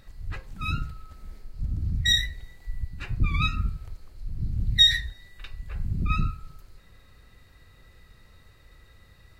Binaural field-recording of myself swinging in one of those typical iron-made swings built in the eighties.
metal, swing, field-recording, binaural, oxide, columpio, torras, iron